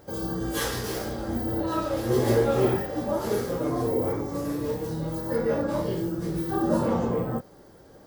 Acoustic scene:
crowded indoor